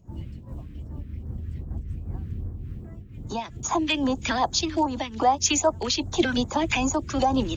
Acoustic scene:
car